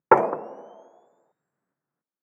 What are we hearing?
this is made from a record of a old camera flash and some percussions jointed and added modular synthesis
badland, flash, futuristic, machine, spotlight